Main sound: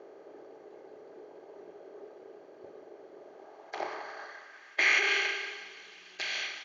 cough